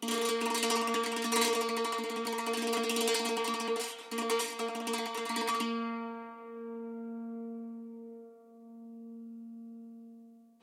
sant-roll-A#3
recordings of an indian santoor, especially rolls plaid on single notes; pitch is indicated in file name, recorded using multiple K&K; contact microphones
acoustic, percussion, pitched, roll, santoor